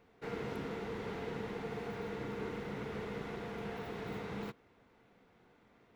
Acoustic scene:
subway